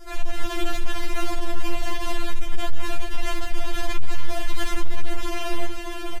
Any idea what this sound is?
Marseille - NagraVI + QTC50
Field-recording, Sea